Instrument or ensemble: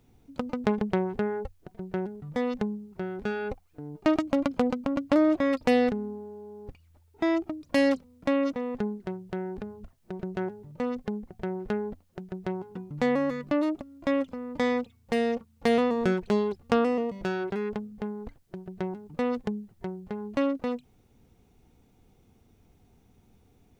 acoustic guitar